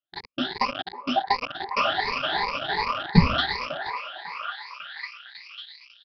Ambient Drum+Perc loop 130bpm
An Ambient style Drum loop created by myself for a Chillout track. Has a slightly overdriven kick drum and a lot of reverb on the percussion.
Ambient, Percussion, Drum, loop, Chill, Dubstep, Chillout